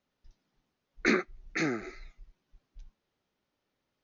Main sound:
throat clearing